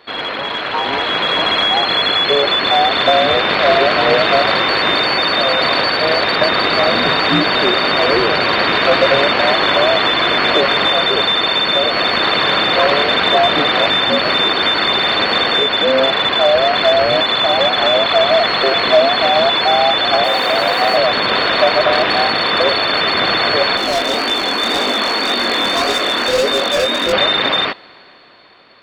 Radio interference on assignment operator (I'm not a ham radio operator, does anyone could clarify what exactly it is in the comments? Thanks so much)